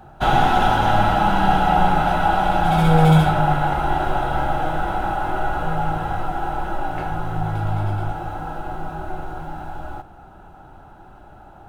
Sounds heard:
mechanical fan, mechanisms